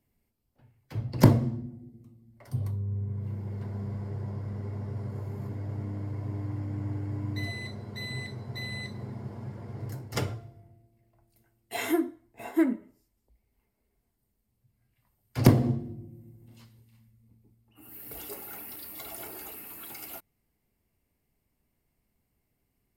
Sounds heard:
microwave, running water